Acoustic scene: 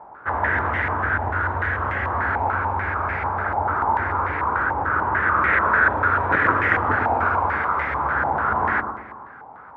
street